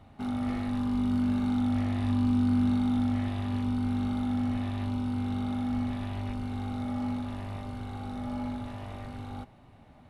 STE-017-ceilingfan
Interesting sounding ceiling fan from a hotel room in Lucknow, India. The mics are moved in relation to it during the recording leading to changes in tone.
Also some background sound of glass bracelets being arranged; I did ask my sister if she could be quiet for a minute, but these cut through from the next room. Such is life :)
Unprocessed recording from Zoom H2 built-in mics (probably in the more directional mode).
fan, mechanical, rhythmic, machine